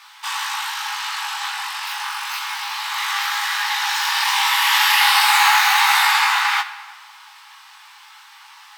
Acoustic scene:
residential area